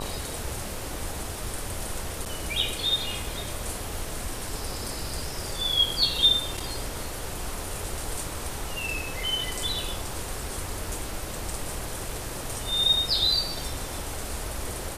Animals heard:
Hermit Thrush, Orange-crowned Warbler